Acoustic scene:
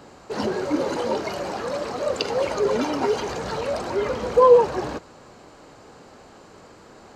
park